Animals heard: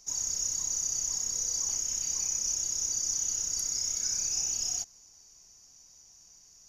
Black-faced Antthrush, Buff-breasted Wren, Gray-fronted Dove, Plumbeous Pigeon, Striped Woodcreeper